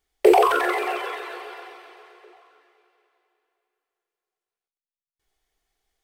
Small power-on notification sound.